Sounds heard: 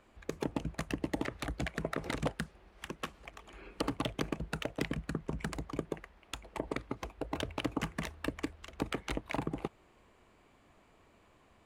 keyboard typing